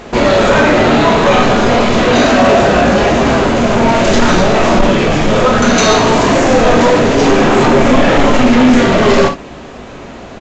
Coffeehouse Ambience: Crowded cafe, people talking, dishes and cutlery clanging, cash register opening, kitchen sounds.